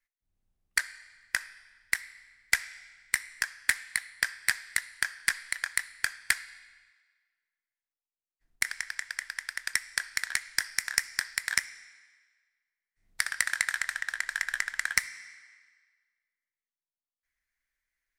castanets wet
Samples of castanets, rolls, short grooves, etc. with added quality reverb
castanets, flamenco, percussion, roll, wood